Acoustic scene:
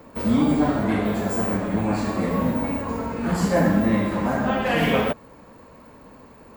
cafe